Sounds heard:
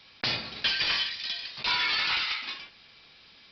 glass